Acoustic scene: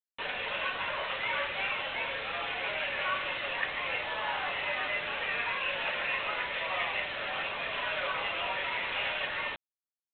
crowded indoor